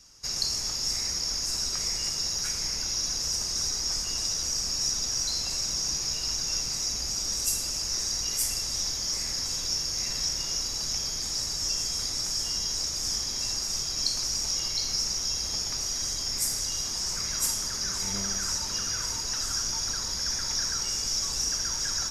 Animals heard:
Gray Antbird, Hauxwell's Thrush, Thrush-like Wren